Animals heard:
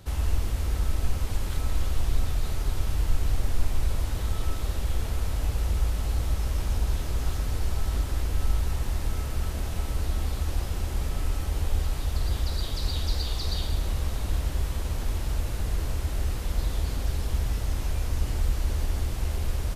Ovenbird, Yellow-rumped Warbler